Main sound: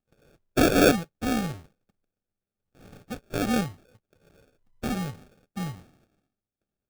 throat clearing